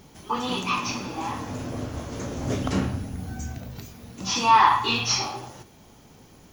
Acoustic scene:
elevator